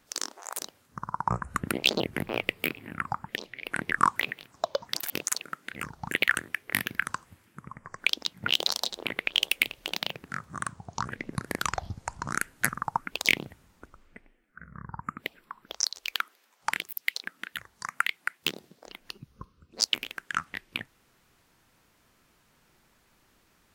kindersurprise frequency
This is the same sample as 'kindersurprise', but the playback frequency was changed during playback to give this strange effect.
effect, experimental